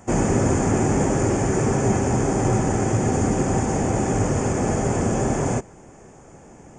Jet Fighter Views (Cockpit, Outside) During Liftoff, Flight and Landing
Original video description: DEPLOYMENT (Jan-July 2011) A look into sorties flown in an F/A-18F Super Hornet assigned to the Checkmates of Strike Fighter Squadron (VFA) 211 during a deployment aboard the aircraft carrier USS Enterprise (CVN 65). The aircraft carrier and Carrier Air Wing (CVW) 1 were on a deployment conducting maritime security operations in the U.S. 5th and 6th Fleet areas of responsibility. (U.S. Navy video by Lt. Ian Schmidt/Released).
jetpack, flight, looping, cockpit, supersonic, boost, speed, airplane, transonic, loops, sound-barrier, bomber, loop, pilot, jet, plane, air, fighter, transsonic